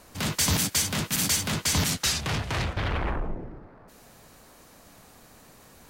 Several breakbeats I made using sliced samples of Cyberia's breaks. Mostly cut&paste in Audacity, so I'm not sure of the bpm, but I normally ignore that anyways... Processed with overdrive, chebyshev, and various other distortionate effects, and compressed. I'm somewhat new to making drum breaks, I'm used to making loops, so tell me how I'm doing!